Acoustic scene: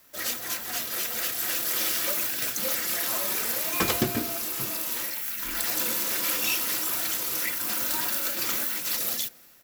kitchen